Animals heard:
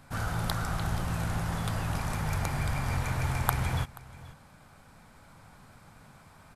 American Crow, Northern Cardinal